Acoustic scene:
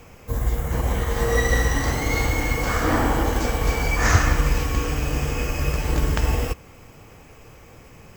elevator